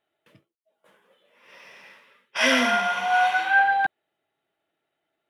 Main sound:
sigh